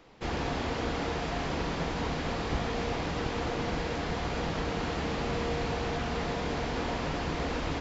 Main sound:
fan